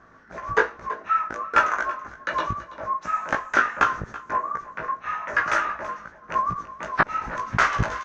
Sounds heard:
human voice